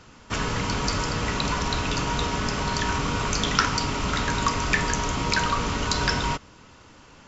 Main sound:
pump